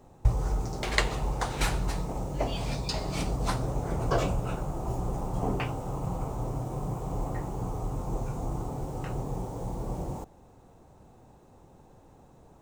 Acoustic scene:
elevator